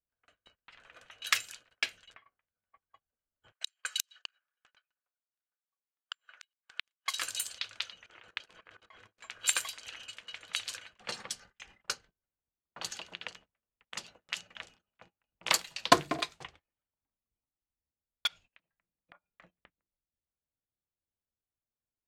Recoreded with Zoom H6 XY Mic. Edited in Pro Tools.
An old chandelier with funky construction shaking. Could be used to imitate an earthquake or something like that.